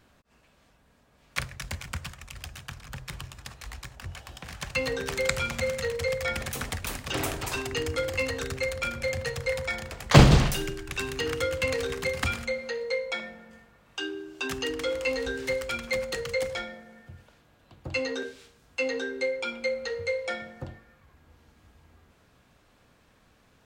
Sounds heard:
keyboard typing, phone ringing, window open close